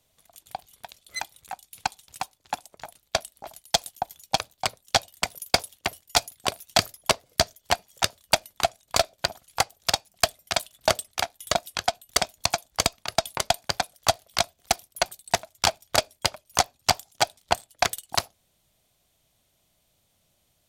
riding horse foley
foley sound from a horse galloping in the street, recorded with an shotgunmic NTG-3
bridle, coconut, film, foley, gallop, hooves, horse, reigns, riding, street